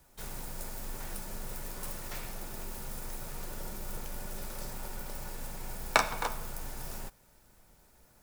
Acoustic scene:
restaurant